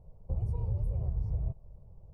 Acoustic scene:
car